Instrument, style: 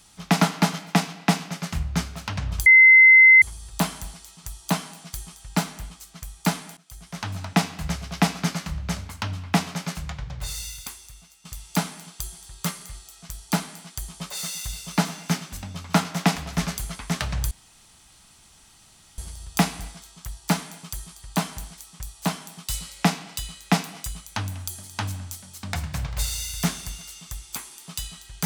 drum kit, rock